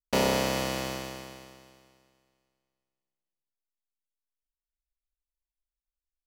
Blip Trails: C2 note, random blip sounds with fast attacks and short trails using Massive. Sampled into Ableton with just a touch of reverb to help the trail smooth out, compression using PSP Compressor2 and PSP Warmer. Random parameters in Massive, and very little other effects used. Crazy sounds is what I do.